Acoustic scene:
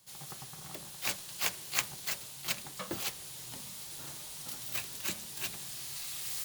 kitchen